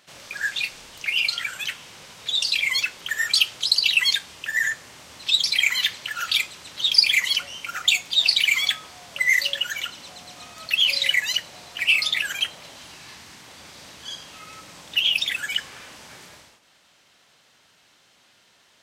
Song of a Magpie Shrike. Recorded with a Zoom H2.
aviary, bird, birds, exotic, field-recording, shrike, tropical, zoo